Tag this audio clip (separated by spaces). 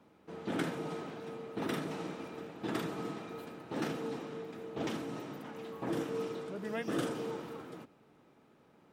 percussive pile-driver construction industrial outdoors